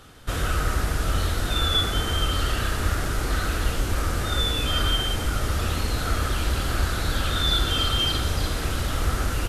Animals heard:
American Crow, Black-capped Chickadee, Red-eyed Vireo